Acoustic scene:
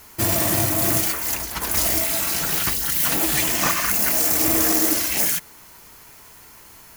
kitchen